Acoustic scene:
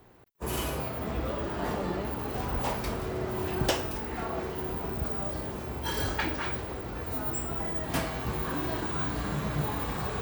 cafe